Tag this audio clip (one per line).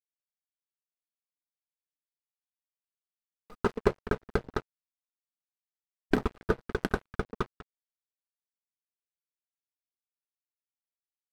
box
shaking
foley